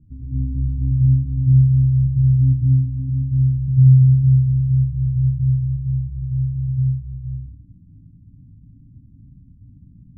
Pulsing Drone Ambience
thrill, suspense, terror, ambient, spooky, pulsing, haunted, drone, scary, horror, ambience, creepy, terrifying, sinister, pulse, atmosphere